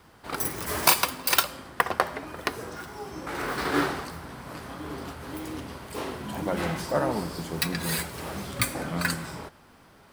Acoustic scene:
restaurant